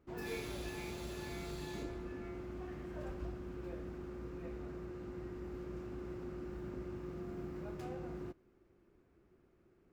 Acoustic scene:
subway